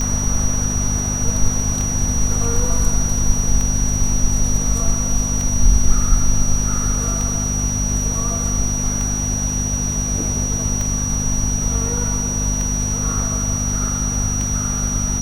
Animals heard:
American Crow, Canada Goose